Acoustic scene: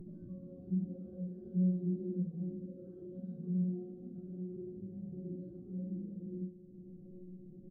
crowded indoor